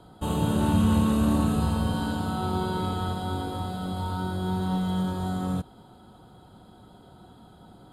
Atmo Vocal Choir Drone Synth Dark Thriller Sad Mood Cinematic
Ambient, Atmo, Atmosphere, Choir, Cinematic, Dream, Drone, Mood, Movie, Sad, Synth, Thriller, Vocal